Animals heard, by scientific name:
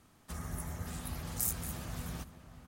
Chorthippus brunneus